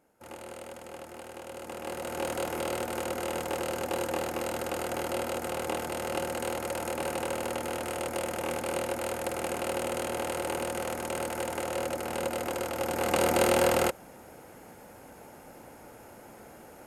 Tape Recorder loop
This sounds were recorded using a Zoom H1 and a Rode Videomic, which were recording the mechanics of an old tape recorder.